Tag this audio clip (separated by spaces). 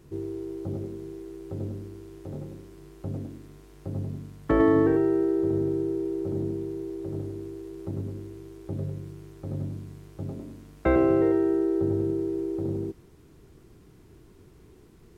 feelings mood emotion